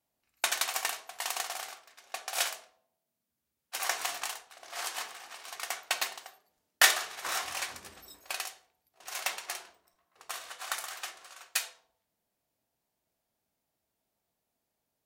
different noises produced with the screws, nails, buts, etc in a (plastic) toolbox